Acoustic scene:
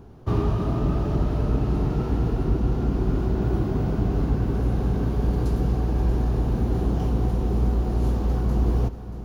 subway station